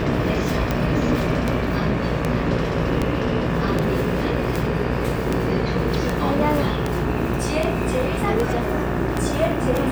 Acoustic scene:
subway